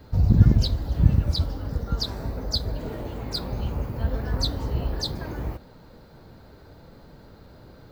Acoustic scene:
park